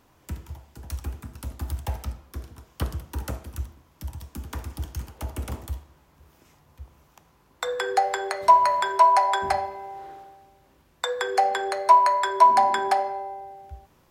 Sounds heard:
keyboard typing, phone ringing